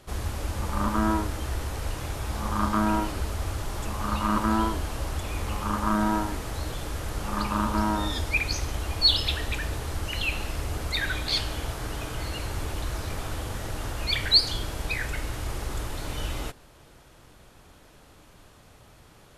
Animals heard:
Gray Catbird